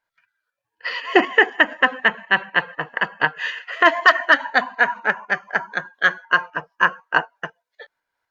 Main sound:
laughter